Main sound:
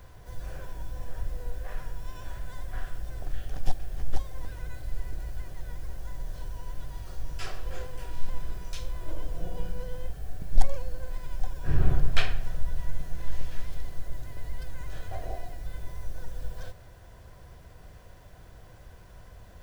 mosquito